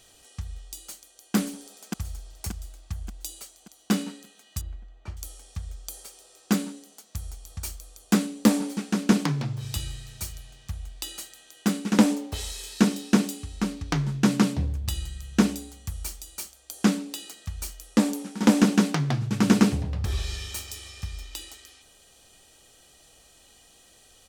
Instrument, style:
drum kit, rock